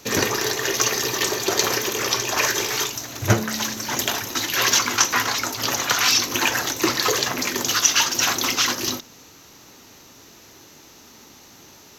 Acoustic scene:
kitchen